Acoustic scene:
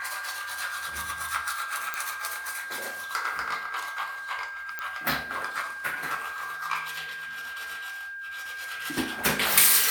restroom